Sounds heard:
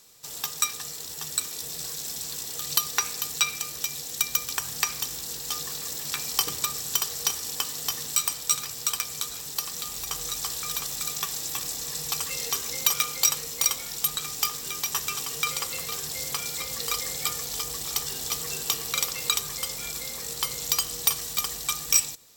cutlery dishes, phone ringing, running water